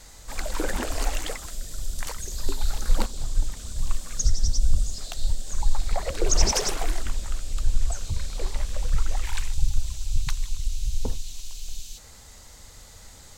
A soundscape of a canoeist, with birds and the typical later Summer insects
swelling. Recording made near a small Mid-western pond with my Zoom H4-N recorder and its built-in microphones.